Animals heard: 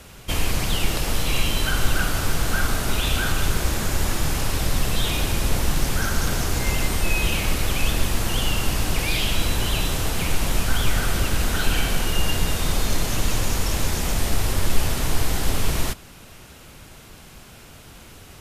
American Crow, Black-throated Green Warbler, Blackburnian Warbler, Hermit Thrush, Red-eyed Vireo, Scarlet Tanager